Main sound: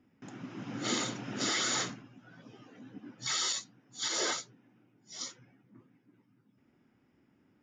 sniff